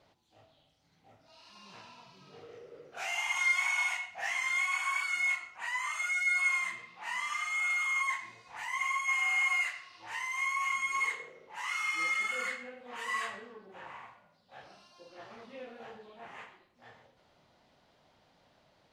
Content warning
not for the faint of heart, young pigs' slaughter. Recorded in a country house's open yard near Cabra, S Spain. Sennheiser ME66 + MKH30, Shure FP24 preamp, Edirol R09 recorder. It was very hard for me to record this so I hope it's any use (should be hard to synthesize, I guess...)
EDIT: I feel the need to clarify. This is the traditional way of killing the pig in Spanish (and many other countries) rural environment. It is based on bleeding (severance of the major blood vessels), which is not the norm in industrial slaughter houses nowadays. There stunning is applied previously to reduce suffering. I uploaded this to document a cruel traditional practice, for the sake of anthropological interest if you wish. Listeners can extract her/his own ethic/moral implications.
animal, butchering, death, field-recording, horrific, meat, nature, pig, scream, slaughter, squeal, suffering